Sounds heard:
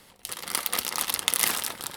crackle